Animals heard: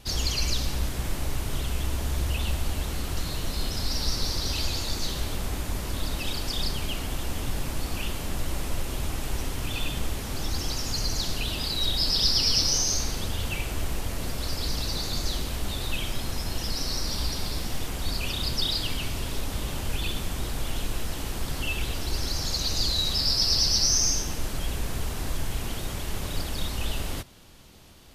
Black-throated Blue Warbler, Chestnut-sided Warbler, Mourning Warbler, Red-eyed Vireo, Yellow-rumped Warbler